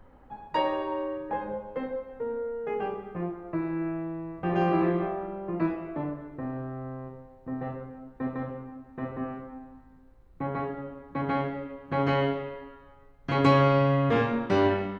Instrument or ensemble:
solo piano